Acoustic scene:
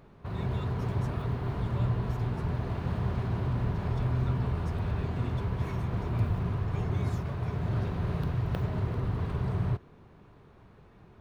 car